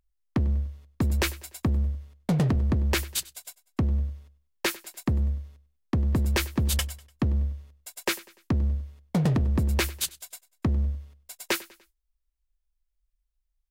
Drum kit
The drum loop runs at 140 BPM and the buzz on the bass/kick drum isn't audible when layered with a track